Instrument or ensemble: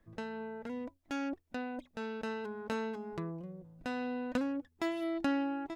acoustic guitar